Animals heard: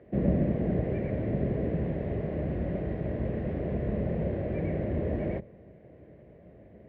White-breasted Nuthatch